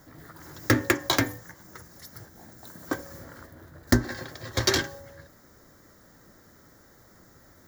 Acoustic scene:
kitchen